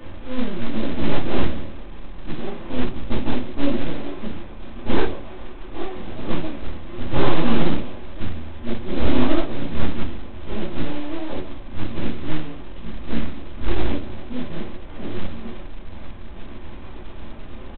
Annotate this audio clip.
Bath - Body movements underwater
Someone taking a bath - underwater recording - interior recording - Mono.
Recorded in 2003
Tascam DAT DA-P1 recorder + Senheiser MKH40 Microphone.